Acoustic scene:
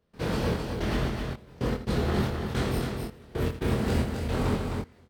subway station